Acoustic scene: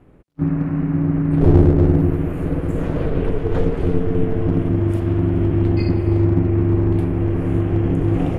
elevator